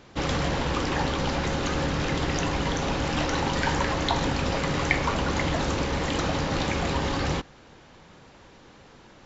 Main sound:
pump